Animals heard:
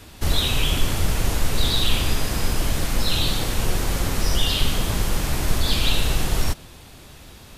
Red-eyed Vireo